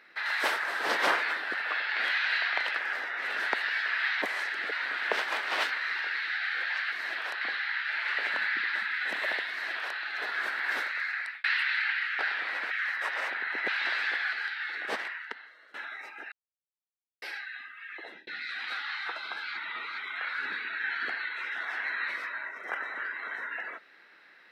Seagulls circling overhead
I walk towards an area where hundreds of seagulls fly in a giant circle. The seagulls are directly overhead in the middle of the recording.